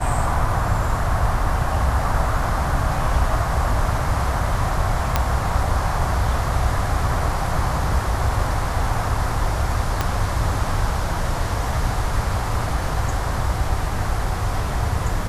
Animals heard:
Cedar Waxwing